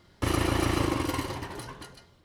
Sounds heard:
engine